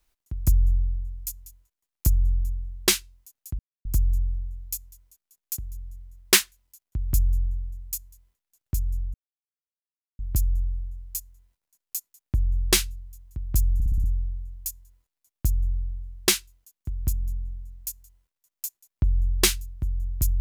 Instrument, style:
drum kit, rock